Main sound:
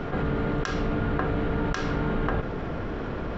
valve